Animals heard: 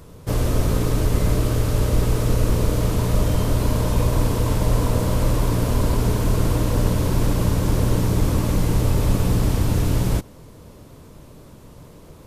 Hermit Thrush